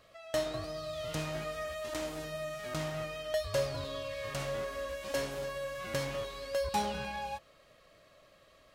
Has a kind of gentle urgency about it.
I call it a "music short" (just under a minute) not sure if there is a better way to tag, probably suitable for game sound . but do whatever you like with it!
gaming, loop, music, short, synth, synthesiser